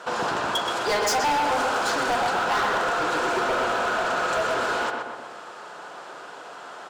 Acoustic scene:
subway